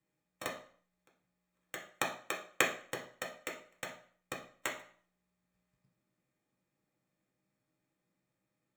Toggle switches from an old LEADER NTSC Video Pattern and colorbar generator. Sennheiser ME66 to M Audio Delta
button, click, dial, switch